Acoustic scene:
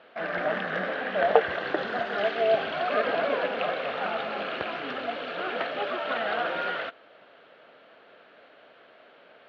park